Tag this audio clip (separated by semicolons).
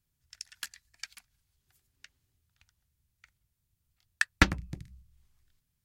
bullet; dropped; foley; gun; movement; revolver